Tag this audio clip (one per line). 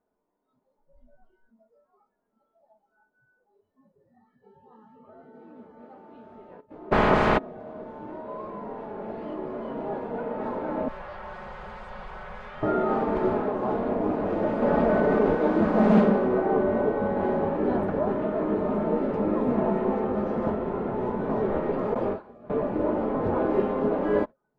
strings
theatre